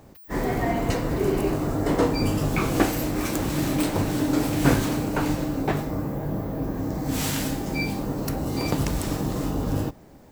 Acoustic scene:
elevator